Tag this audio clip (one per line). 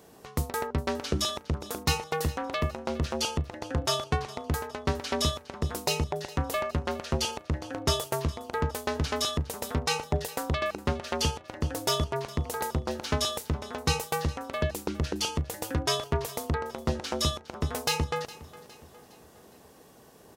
loop
beat
rhythm
polyrhythm
synth
modular
drum
electronic
synthesizer